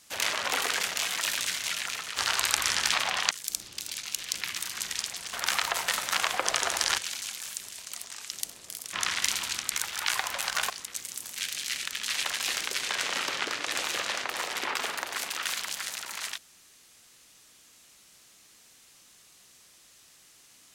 Dropping nails from a box.
Recorded with ZOOM H1. Dropping nails from a box to a desk. Edited with reverb.
abstract, ambient, effect, fun, indoor, machine, mechanic, sounddesign, strange, texture, weird, working